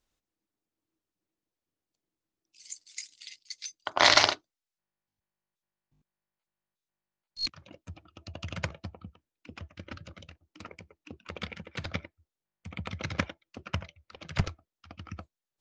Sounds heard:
keyboard typing, keychain